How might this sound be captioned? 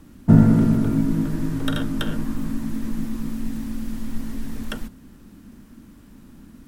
A -2oct muted creaky mechanics
Recorded in living room using a AKG C1000s mkIII
The piano hasn't been tuned in years and several of the mechanics are faulty.
Some artefacts may appear.
piano, Upright-piano, muted-strings